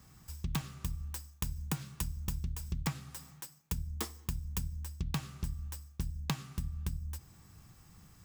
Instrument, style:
drum kit, rock